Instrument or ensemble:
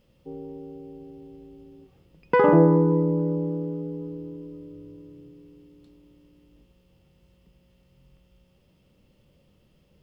electric guitar